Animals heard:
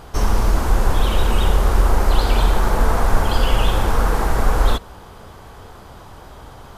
Red-eyed Vireo